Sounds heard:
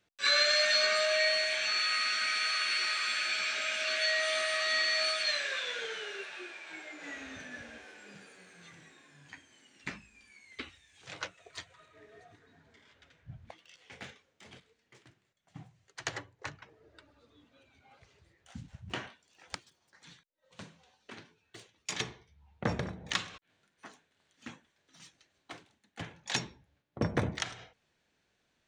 door open close, footsteps, vacuum cleaner, window open close